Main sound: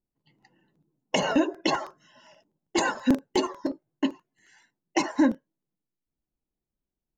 cough